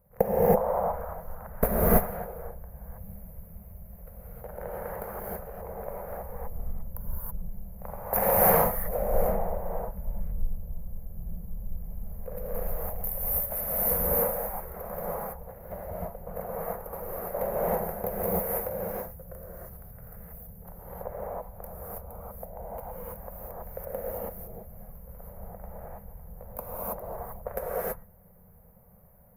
Icy Water - Cracking and Break through
This is a clip of me walking outside on a layer of ice. Underneath is water. When I step it sounds as if the ice will give, towards.
1:10 it makes crack and splash sounds/
1:50 I actually break through the ice and splash into some water.